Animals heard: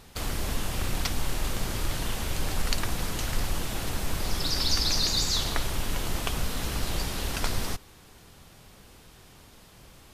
Chestnut-sided Warbler